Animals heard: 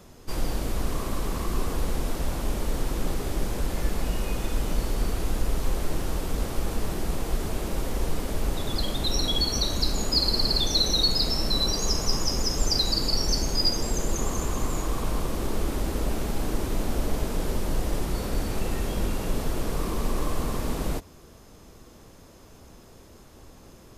Black-throated Green Warbler, Hairy Woodpecker, Hermit Thrush, Winter Wren, Yellow-rumped Warbler